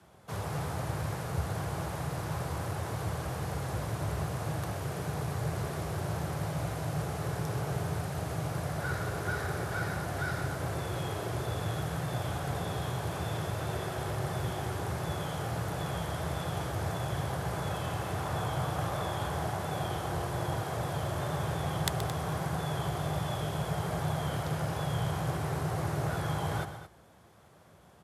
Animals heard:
American Crow, Blue Jay